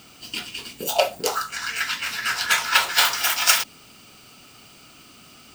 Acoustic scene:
restroom